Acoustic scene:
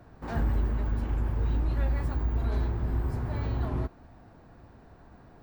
bus